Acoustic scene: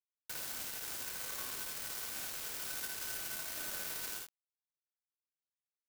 restroom